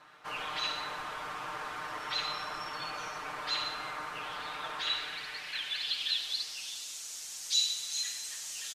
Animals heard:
American Robin, Black-throated Green Warbler, Common Yellowthroat, Red-eyed Vireo